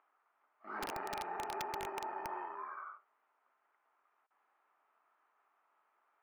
Deep Monster Roar 2
A deep roar a monster would make.